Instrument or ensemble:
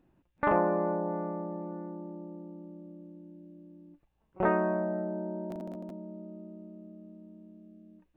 electric guitar